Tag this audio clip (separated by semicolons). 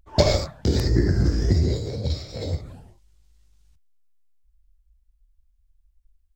alien; big; character; choked; creature; demogorgon; design; disgusting; experimental; fi; flam; greave; monster; saliva; sci; sounds; troll; ufo; who